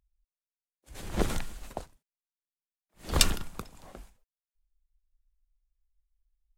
Heavy bag drop
Studio recording of a heavy sack falling on concrete with some random objects inside.
GEAR:
Oktava MK-12
Orion Antelope
Format:
backpack, bag, drop, fabric, fall, falling, foley, heavy, hit, impact, metal, object, potato, random, sack, trhow